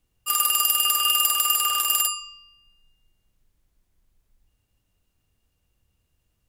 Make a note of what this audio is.
Phone Ringing #1
noise, phone, ring, ringing